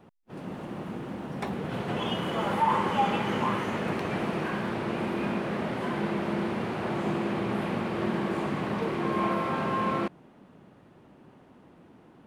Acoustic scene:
subway